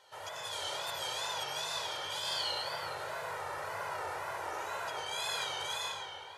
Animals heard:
Blue Jay, Wood Thrush